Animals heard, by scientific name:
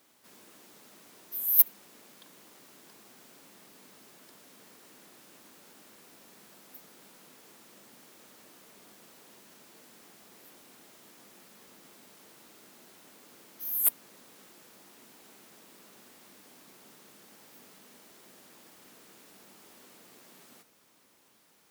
Poecilimon pseudornatus